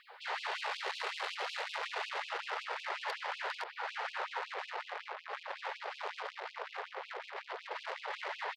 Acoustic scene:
residential area